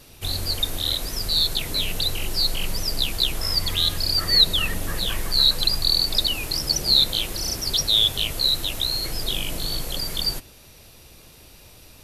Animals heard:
Erckel's Francolin, Eurasian Skylark